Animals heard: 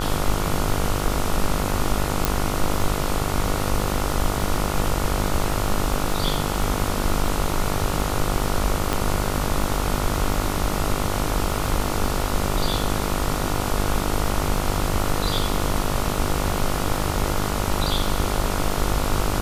Yellow-bellied Flycatcher